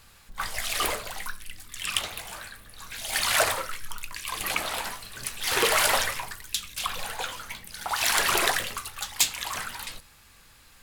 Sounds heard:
bathtub (filling or washing), domestic sounds and home sounds